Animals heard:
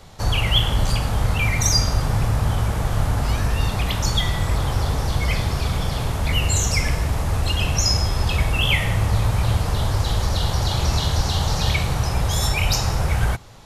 Gray Catbird, Ovenbird